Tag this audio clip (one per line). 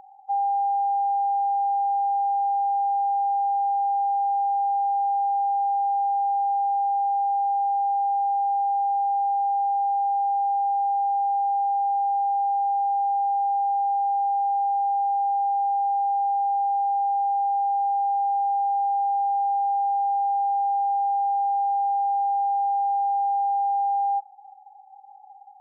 electric
sound
synthetic